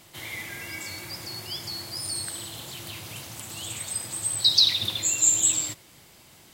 forest after rain 210429 0075
Forest birds singing after rain in april.
ambient, nature, birdsong, bird, ambience, ambiance, spring